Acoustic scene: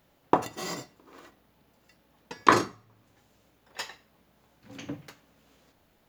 kitchen